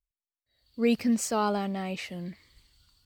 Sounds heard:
speech, human voice